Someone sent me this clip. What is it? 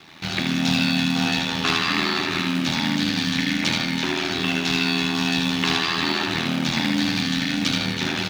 cool music in garage band ....... i am runing out of ideas ..... bye